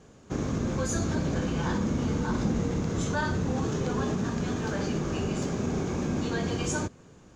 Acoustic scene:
subway